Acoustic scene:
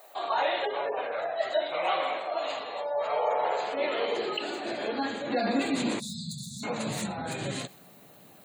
restaurant